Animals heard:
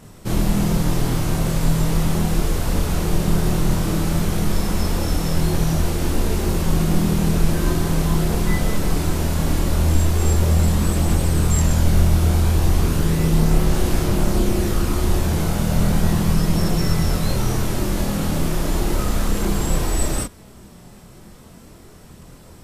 Black-throated Green Warbler, Golden-crowned Kinglet